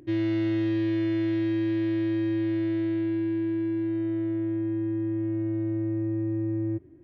Dist sng A 5th str
A (5th) string.
guitar, single-notes, guitar-notes, distorted, distorted-guitar, strings, distortion, single